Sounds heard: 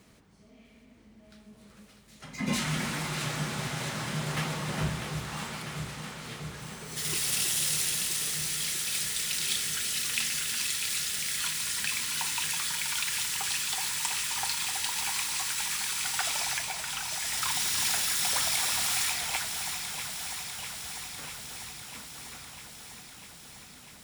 running water, toilet flushing